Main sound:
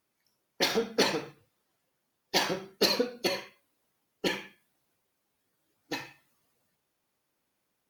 cough